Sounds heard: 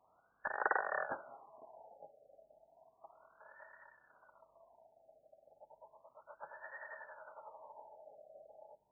coin (dropping), domestic sounds and home sounds